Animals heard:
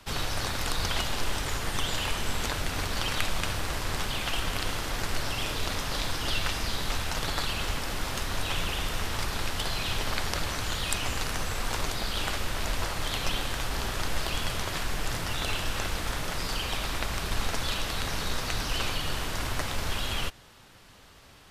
Blackburnian Warbler, Ovenbird, Red-eyed Vireo